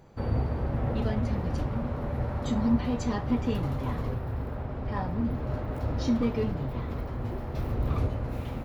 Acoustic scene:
bus